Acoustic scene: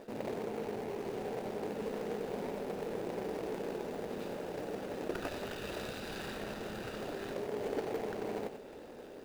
car